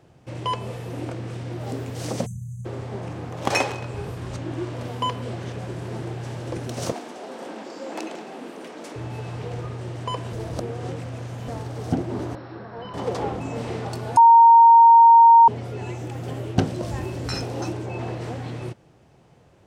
grocery store ambience 2
A clip of grocery store ambience, featuring the sound of self-service check-out.
receipt-printer-sound, cash-register